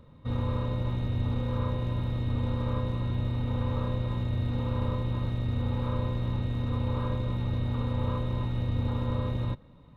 Contact microphone recording of an Agilent Tri-Scroll vacuum pump made with the microphone on the front cover plate
Contact, Industrial, Machinery, Mechanical, Mono, Pump, Vacuum